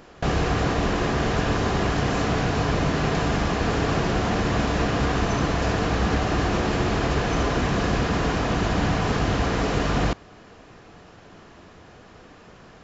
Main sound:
fan